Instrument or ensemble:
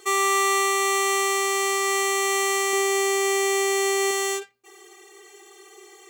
harmonica-hohner-super